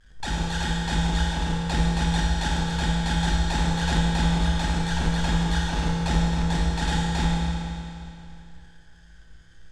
8bit110bpm-31
The 8 Bit Gamer collection is a fun chip tune like collection of computer generated sound organized into loops
110, 8, 8bit, bit, bpm, com, loop